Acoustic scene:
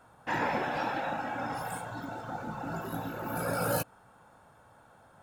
street